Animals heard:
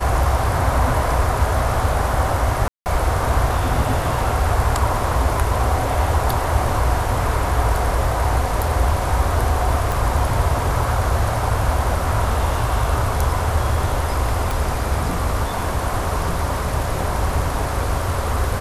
Song Sparrow